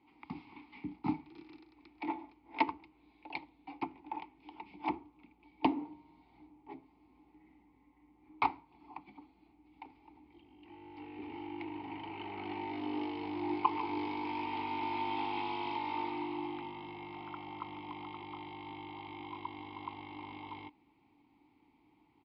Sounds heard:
coffee machine, footsteps